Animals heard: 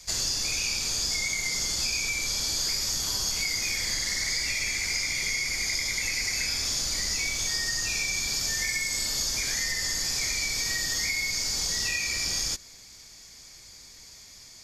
Cinnamon-throated Woodcreeper, Hauxwell's Thrush, Little Tinamou, unidentified bird